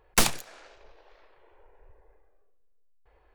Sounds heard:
gunshot and gunfire, explosion